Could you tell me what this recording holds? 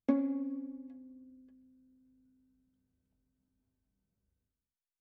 Viola Des plucked 2
I recorded a viola for a theatre project. I recorded it in a dry room, close mic with a Neumann TLM103. Some samples are just noises of the bow on the C string, then once in a while creating overtones, other samples are just simple plucked strings, other samples contain some processing with Echoboy by SoundToys.
viola, effects, strings